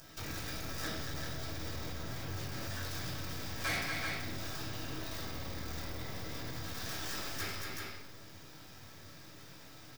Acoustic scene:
car